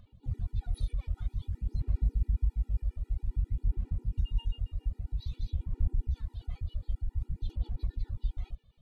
This was recorded during a taxi ride on a rainy morning in suburban Shanghai. The sound of the car's acceleration and braking, hitting bumps in the road and turning can all be made out as well as the electronic announcement from the taxi's meter. Some traffic sounds outside the closed windows can also be heard.